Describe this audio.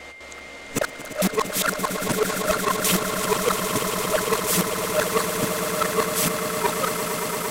hollow clop beatbox
similar to block click sound
clop, dare-19